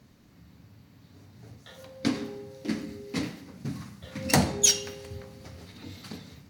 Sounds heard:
bell ringing, door open close, footsteps